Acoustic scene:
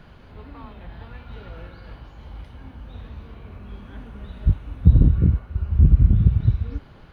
residential area